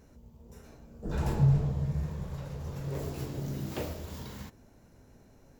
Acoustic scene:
elevator